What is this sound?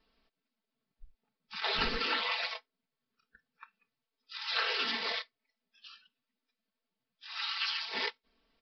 Tearing paper/clothes Sound
destroy, tearing, tearing-apart